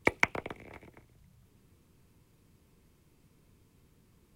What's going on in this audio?
Ice Hit 7
break, crack, foley, ice, ice-crack, melt